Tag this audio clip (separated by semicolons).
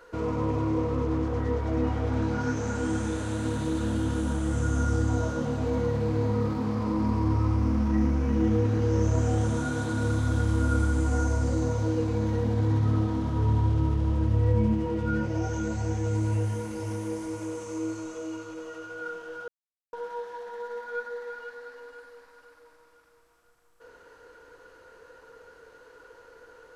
relaxation; loop; ambience; music; atmosphere